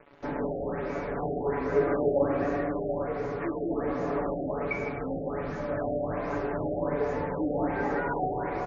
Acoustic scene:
crowded indoor